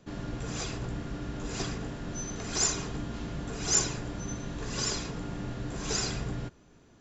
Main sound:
slide rail